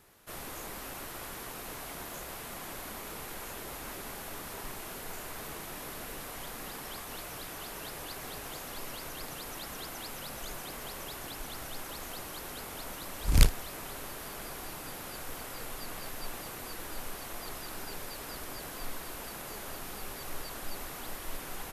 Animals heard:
American Pipit, unidentified bird